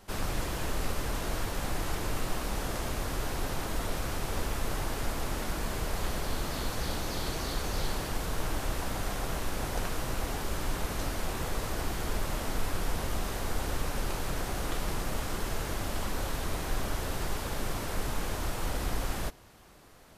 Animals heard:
Ovenbird